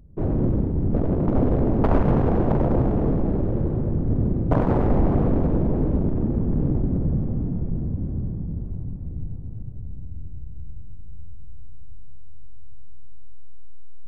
spaceship explosion1far
made with vst intrument albino
blast, energy, explosion, fighting, fire, firing, futuristic, fx, gun, impact, impulsion, rumble, sci-fi, shoot, shooter, shooting, sound-design, space, spaceship, war, warfare, weapon